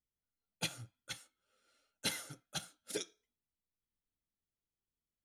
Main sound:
cough